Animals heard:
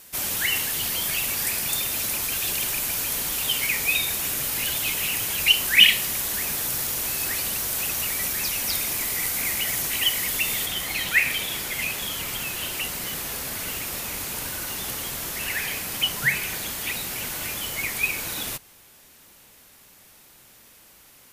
Common Bulbul